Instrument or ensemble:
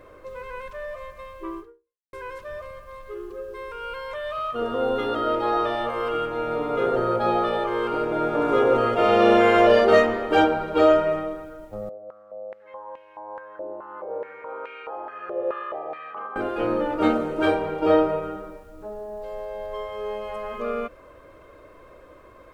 wind octet